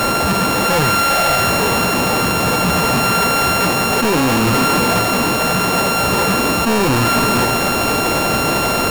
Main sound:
sigh